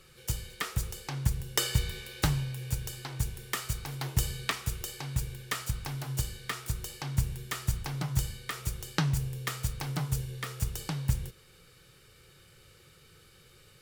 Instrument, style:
drum kit, afrocuban